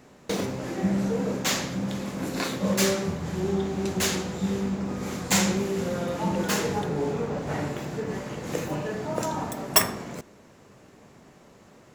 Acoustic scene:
restaurant